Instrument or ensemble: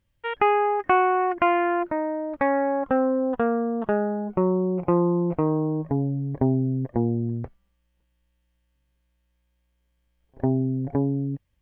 electric guitar